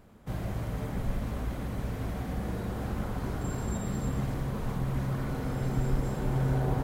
Presumably a police-helicopeter hovering over Christiania recorded directly into my computer through my chinese condenser microphone.